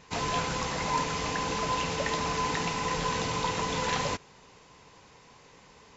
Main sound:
pump